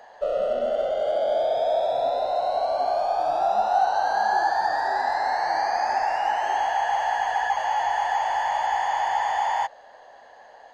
sci fi lab sounds